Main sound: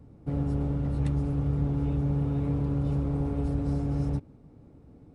truck